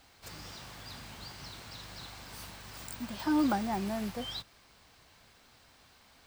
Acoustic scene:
park